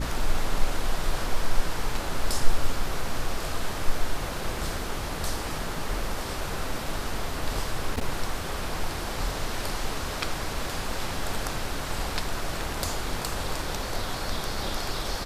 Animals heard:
Ovenbird